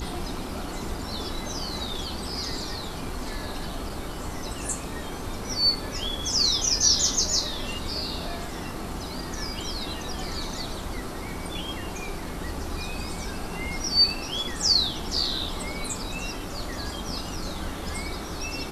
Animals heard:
Common Tody-Flycatcher, Rufous-collared Sparrow, Slate-throated Redstart, Yellow-backed Oriole